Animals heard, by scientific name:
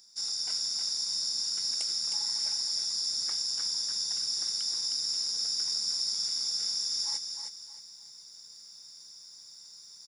Boana albopunctata